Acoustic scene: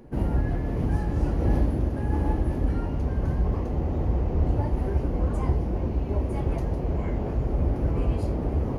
subway